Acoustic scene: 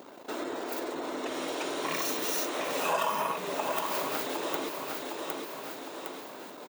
car